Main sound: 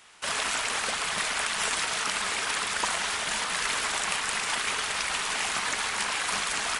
stream or river